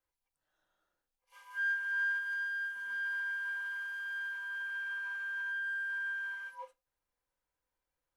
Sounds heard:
wind instrument and woodwind instrument, musical instrument, music